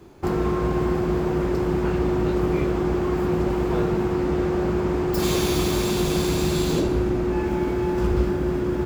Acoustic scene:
subway